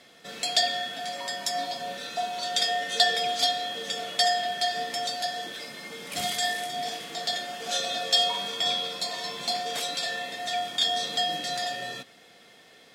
20110804 cow.bells.12
cow bells in mountain area. Recorded near Ermita de la Virgen de la Loma de Orio (Villoslada de Cameros, Spain). Shure WL183, Fel preamp, PCM M10 recorder.
ambiance, bell, cattle, cow, field-recording, nature, rioja, spain